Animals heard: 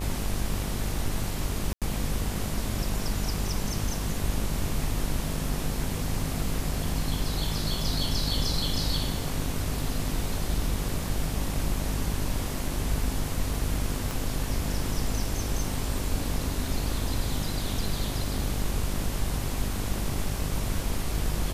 Blackburnian Warbler, Ovenbird